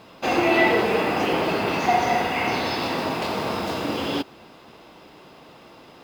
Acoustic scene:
subway station